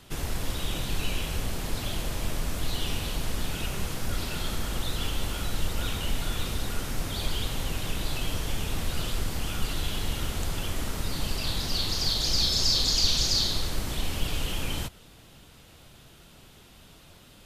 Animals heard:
American Crow, Ovenbird, Red-eyed Vireo